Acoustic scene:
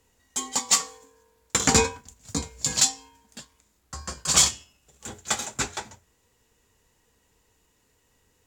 kitchen